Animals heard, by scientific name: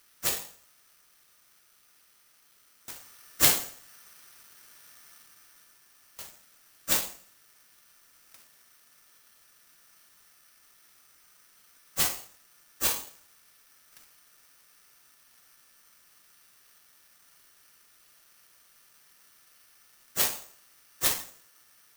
Phyllomimus inversus